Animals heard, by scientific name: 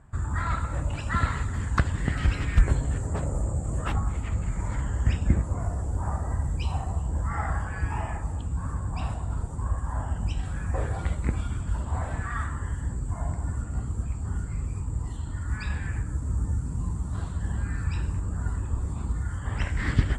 Tamasa tristigma